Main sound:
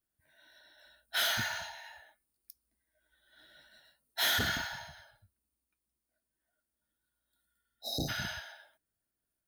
sigh